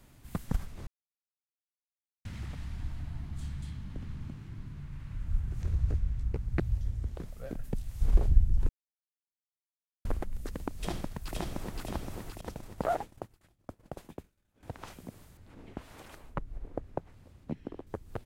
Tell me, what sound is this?
Snow Walinkg - B09h47m39s12feb2012
An unedited recording of me walking in the snow with leather shoes.
Recorded with a pair ofSE3 SE-Electronics and a Fostex FR-2LE.
foley, snow, snow-walking